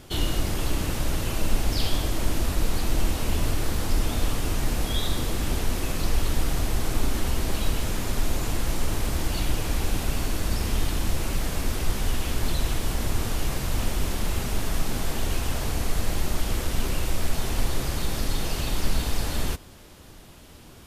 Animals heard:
Blue-headed Vireo, Ovenbird, Red-eyed Vireo